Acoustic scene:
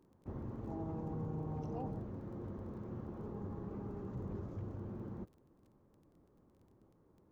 car